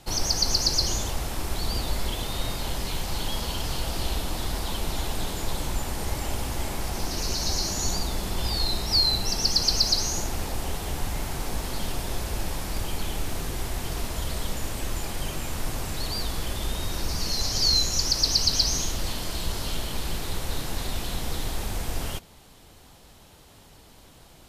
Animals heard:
Black-throated Blue Warbler, Blackburnian Warbler, Eastern Wood pewee, Ovenbird, Red-eyed Vireo